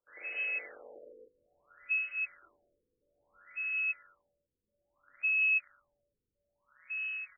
19.07.2010: about 20.00. In the Arsenal Gallery during the International Choreographic Performance Festival Serendypia. The awful sound from Gilad Ben Ari's performance. When he stood sounding when he was in the vertical position the sound were disappearing.
performance-festival, performance, squel, high-frequency, poland, field-recording, poznan